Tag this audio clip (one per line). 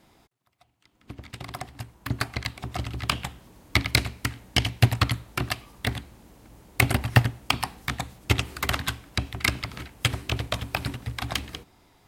chatting
fingers
IT
keyboard
programming
typing